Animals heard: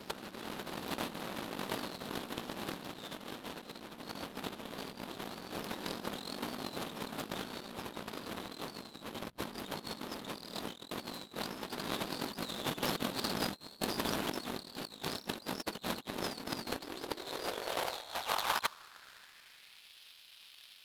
Eurasian Skylark